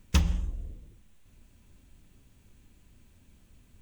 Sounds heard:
wood